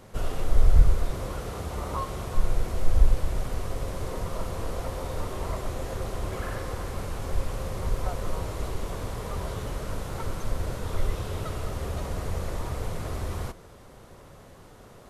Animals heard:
Canada Goose, Red-bellied Woodpecker